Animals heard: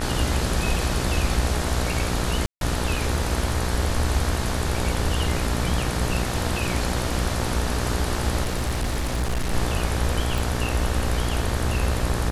American Robin